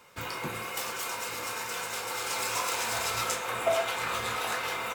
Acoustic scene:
restroom